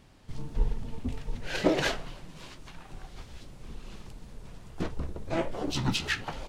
Noises I made with my mouth into a Superflux PRO-268A and then heavily processed using compression, multitracking and messing around with formants and pitch.
I tried to make these sound like a large monster with a lot of water in its mouth, perhaps if it's some kind of slime demon or something?
There's a bit of bad language in the middle because I felt like I was drowning. At some point in the future I'll cut these files up into smaller pieces and remove irrelevant parts.